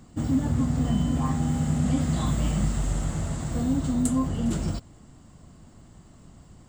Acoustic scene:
bus